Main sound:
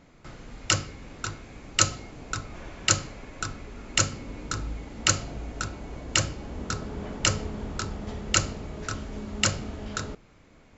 valve